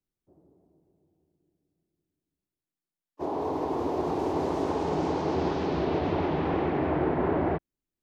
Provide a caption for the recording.
Bubbles to Noise #4
A transition from a "bubbly" sound to noise, with a big reverb. Created using Logic synth Hybrid Morph.
Bubbles, Electronic, Futuristic-Machines, Hybrid-Morph, Noise, Sci-fi, Space, Transition